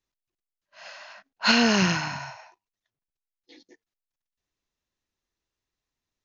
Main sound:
sigh